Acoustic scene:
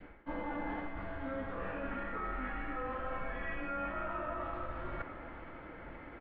cafe